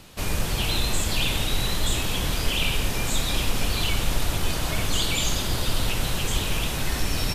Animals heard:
Black-throated Green Warbler, Eastern Wood pewee, Red-eyed Vireo, Unknown Mammal